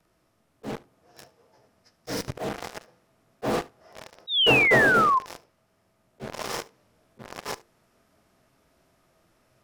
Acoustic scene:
kitchen